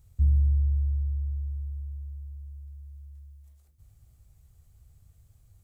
African Drum7
Single shot on african hand drum.
african, drum, handdrum, perc, percussion, skindrum